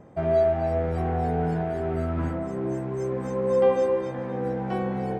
Orchestral intro 2
Slow 50 bpm, Emin/maj, 3/4 timing, piano and 3 synth parts, orchestral feel, resolving to major, recorded on iOS GarageBand
trailer, cinema, movie, intro